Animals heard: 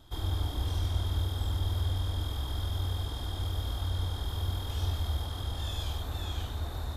Gray Catbird